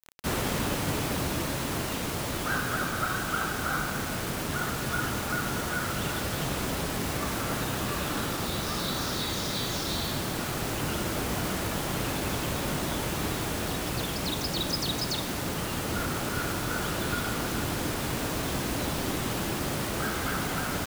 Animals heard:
American Crow, Ovenbird